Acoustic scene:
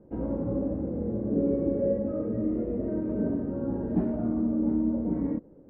cafe